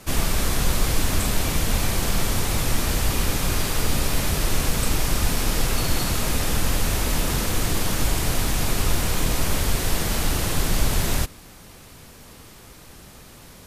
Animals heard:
Black-throated Green Warbler